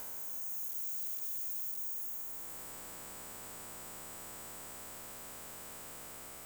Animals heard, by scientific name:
Eupholidoptera smyrnensis